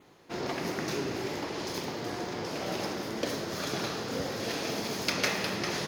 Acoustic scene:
subway station